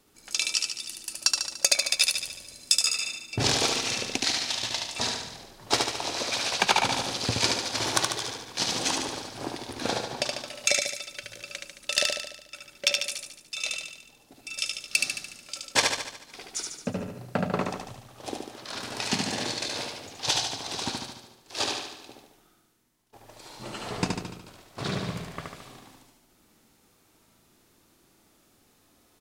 frantic searching
This is the foley sound of someone frantically searching for something in drawers and cupboard as if in a panic or robbery. Recorded with a Shure SM58 and a Marantz digital recorder.